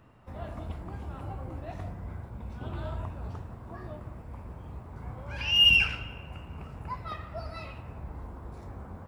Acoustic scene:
residential area